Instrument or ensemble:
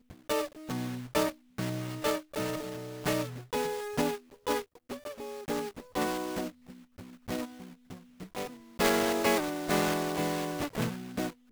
acoustic guitar